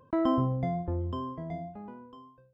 I made these sounds in the freeware midi composing studio nanostudio you should try nanostudio and i used ocenaudio for additional editing also freeware
sfx, blip, intro, game, sound, bootup, intros, click, desktop, application, event, effect, clicks, startup, bleep